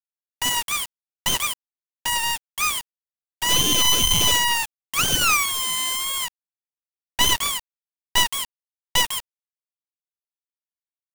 rubber duck -CsG-
duck, rubber, soundtoy, squeak, squeaking, squeaky, toy, tweet